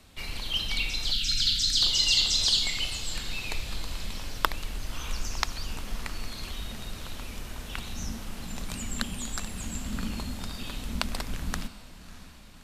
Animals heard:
American Robin, Black-capped Chickadee, Blackburnian Warbler, Eastern Kingbird, Ovenbird, Red-eyed Vireo, Yellow Warbler